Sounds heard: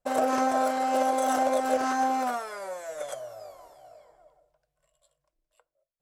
domestic sounds and home sounds